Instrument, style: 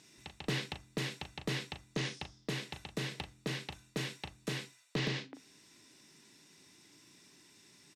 drum kit, rock